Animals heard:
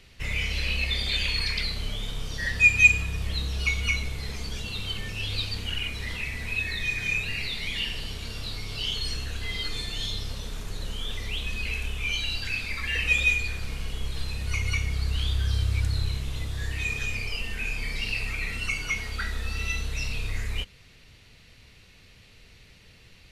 Iiwi, Red-billed Leiothrix